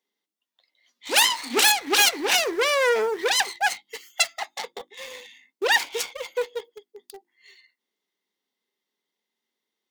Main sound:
laughter